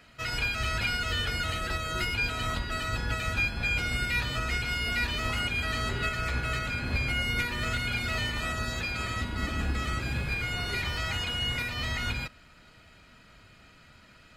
Kings Cross - Bagpipes outside Station
ambiance, ambience, ambient, atmosphere, background-sound, city, field-recording, general-noise, london, soundscape